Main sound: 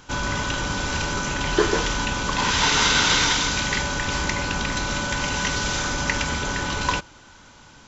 pump